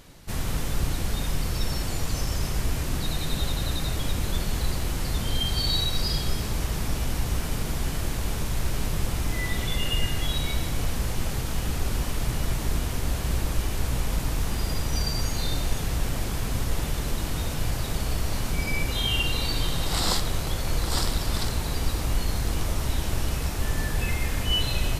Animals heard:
Hermit Thrush, Winter Wren